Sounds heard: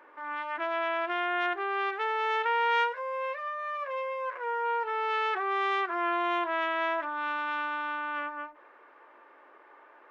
trumpet, brass instrument, musical instrument, music